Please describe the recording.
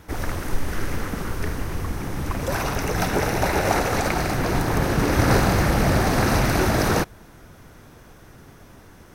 Ocean waves at Point Reyes. Edited as a loop. Using a Sony MZ-RH1 Minidisc recorder with unmodified Panasonic WM-61 electret condenser microphone capsules.
oceanwaves-9&10 are from different parts of the same recording and are edited to be combined and looped.
close, loop, Point-Reyes, seashore, splash, water, waves, wet